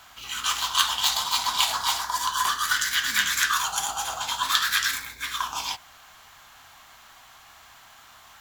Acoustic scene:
restroom